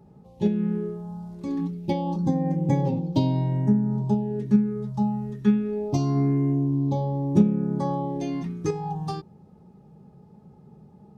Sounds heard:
guitar, plucked string instrument, musical instrument, music